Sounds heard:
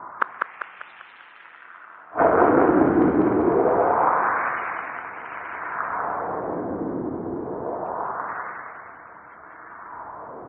car passing by, car, motor vehicle (road), vehicle